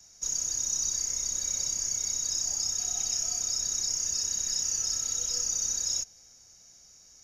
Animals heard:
Amazonian Trogon, Buff-breasted Wren, Gray-fronted Dove, Hauxwell's Thrush, Little Tinamou, Mealy Parrot